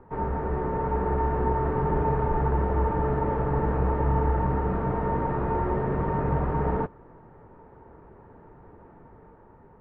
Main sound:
fan